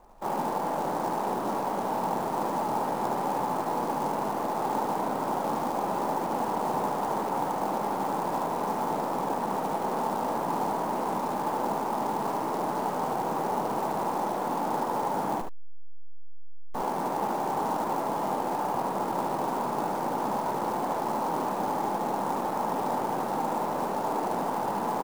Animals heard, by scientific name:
Stauroderus scalaris